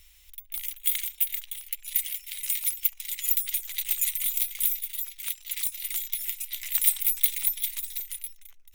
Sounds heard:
keys jangling, domestic sounds and home sounds